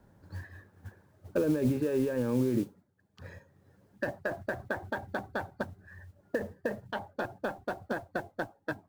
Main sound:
laughter